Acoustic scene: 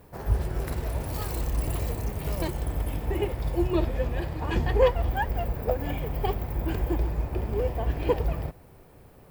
park